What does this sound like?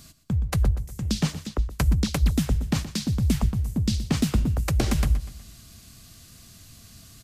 sample loop song